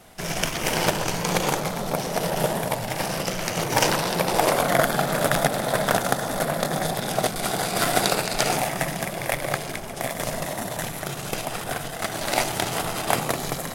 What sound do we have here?
Long-Close 3
The sound of skate boards that i take for my video project "Scate Girls".
And I never use it. So may be it was made for you guys ))
Close Ups.
creak, skate, skateboarding, riding, long, skateboard, skating, wheels, close, hard, board, wooden